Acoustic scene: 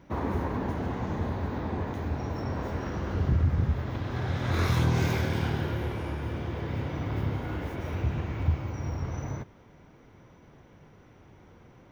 street